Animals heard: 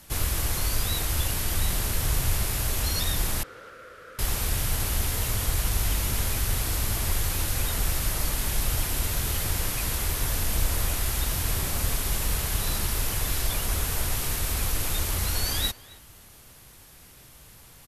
Hawaii Amakihi